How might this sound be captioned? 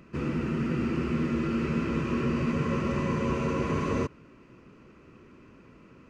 Day 2 2nd July klankbeeld Horror Voice Ambience
Day 2. Deep horror ambience sound created with a deep voice sample. I took this sample by klankbeeld and applied the following effects to it in Audacity:
*tempo change- compressed into 30 seconds
*paulstretch
*pitch change
*reverb
There's some unremovable clipping in a segment of this sound, though with a bit of skill it cud be edited and removed.
This is a part of the 50 users, 50 days series I am running until 19th August- read all about it here.
50-users-50-days, air, ambiance, ambience, ambient, anxious, atmosphere, creepy, dark, deep, drone, evil, grow, horror, landscape, reverb, scary, sinister, spooky, suspense, terrifying, thrill, voice